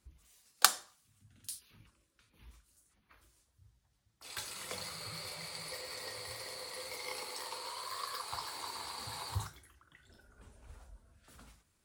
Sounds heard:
light switch, running water